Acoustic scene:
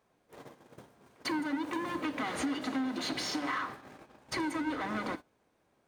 subway station